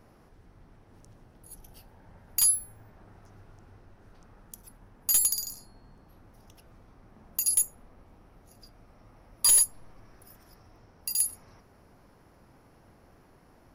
Metal bottle opener dropping on slate stone - outdoor ambi
Repeated drops of a small metal bottle opener onto the slate stone top of my balcony edge. Some Brooklyn street ambi audible.